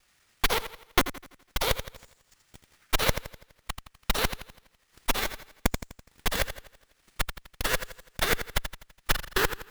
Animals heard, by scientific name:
Ephippiger diurnus